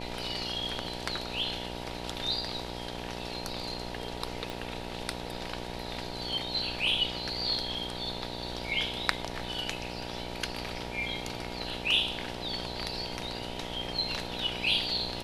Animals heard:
Hawaii Amakihi, Iiwi